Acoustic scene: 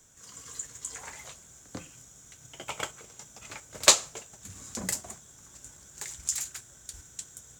kitchen